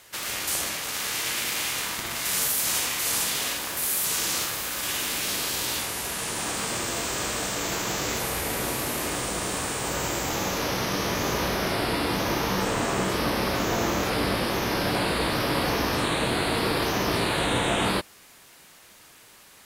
Science in a cave washing the walls with noise patterns.
science, sci-fi, sfx, electronic, synth, atonal, abstract, electric, sound-design, weird, sounddesign, effect, static, soundeffect, atmosphere, digital, noise, glitch, fx, wash, ambience